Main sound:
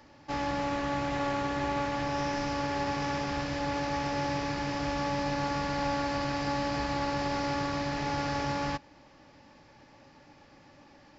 fan